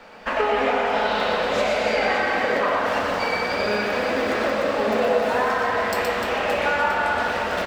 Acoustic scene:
subway station